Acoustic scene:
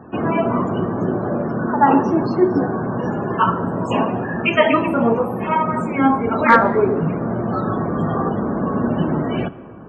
cafe